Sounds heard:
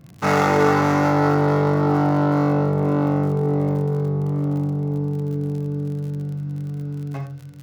guitar, plucked string instrument, musical instrument, music